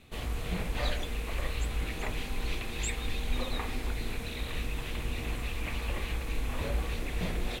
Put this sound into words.
Ambi - Oil welding in field cows birds - binaural stereo recording DPA4060 NAGRA SD - 2012 01 19 California N-E of Bakersfield
4060, California, DPA, NAGRA, Oil, SD, ambi, ambiance, binaural, birds, cows, field, stereo, welding